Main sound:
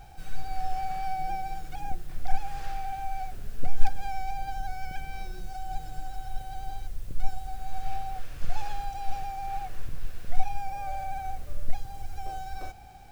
mosquito